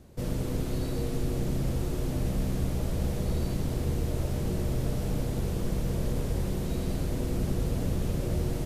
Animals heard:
Hermit Thrush